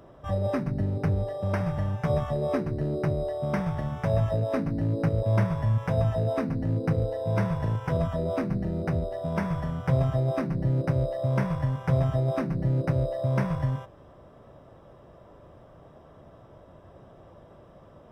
8 bit game loop 006 simple mix 1 short 120 bpm
120, bass, bit, drum, free, josepres, loops, synth